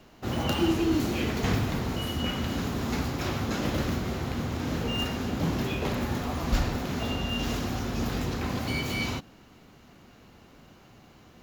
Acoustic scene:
subway station